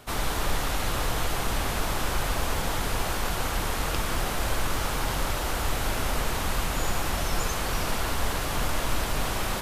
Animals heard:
Brown Creeper